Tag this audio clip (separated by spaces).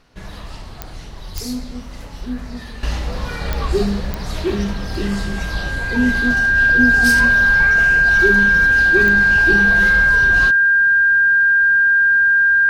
Zoo Barcelona animals Spain calao birds field-recording ZooSonor